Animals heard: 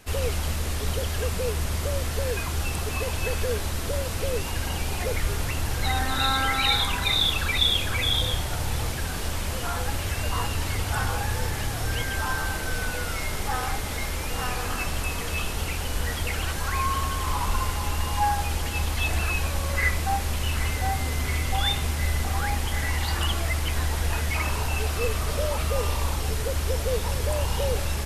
Sulphur-breasted Bushshrike, White-browed Robin-Chat